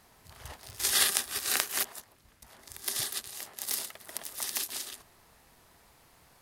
Grinding Styrofoam
Grinding a large styrofoam block with a rock.
Recorded with Zoom H1.
field-recording, noise, sound-design, styrofoam